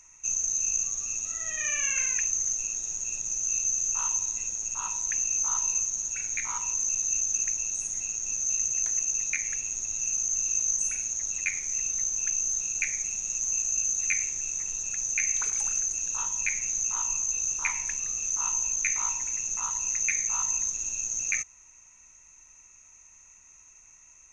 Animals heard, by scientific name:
Leptodactylus podicipinus, Physalaemus albonotatus, Pithecopus azureus, Scinax fuscovarius